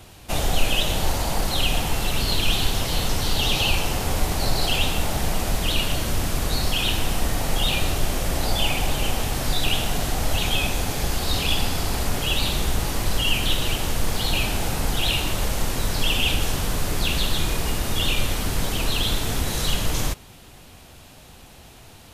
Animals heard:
Ovenbird, Pine Warbler, Red-eyed Vireo